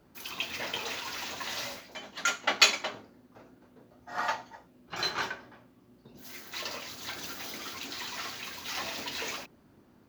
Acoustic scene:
kitchen